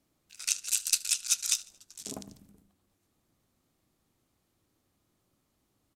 A dice roll. Recorded with a Zoom H5 and a XYH-5 stereo mic.
Dice, Die, gamble, gambling, game, games, play, playing, role, Roll, Yahtzee